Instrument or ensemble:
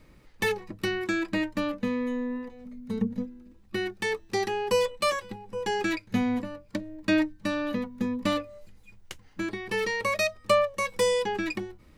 acoustic guitar